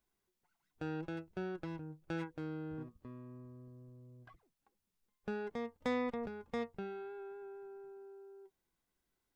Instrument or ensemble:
acoustic guitar